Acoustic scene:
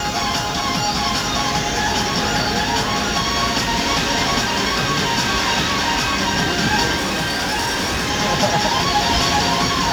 park